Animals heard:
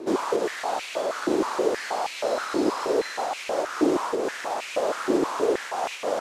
Black-throated Green Warbler, Winter Wren